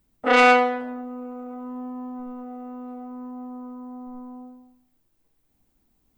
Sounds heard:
brass instrument, musical instrument, music